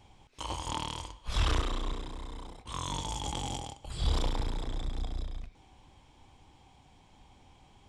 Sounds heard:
breathing, respiratory sounds